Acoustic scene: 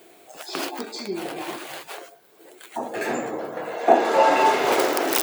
elevator